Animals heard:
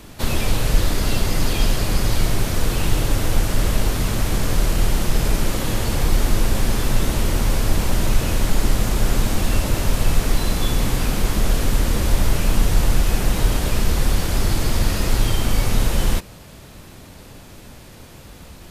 Hermit Thrush, Ovenbird, Red-eyed Vireo